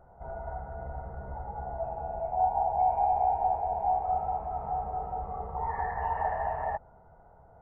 Space Traveler 2
Heavily processed VST synth sounds using various filters and reverbs.